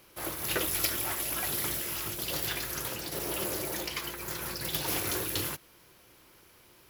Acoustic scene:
kitchen